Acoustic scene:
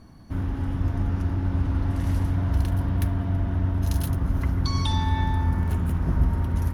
car